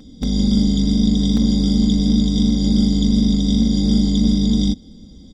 2 dern mix
arc, dull, electric, hum, shok, welder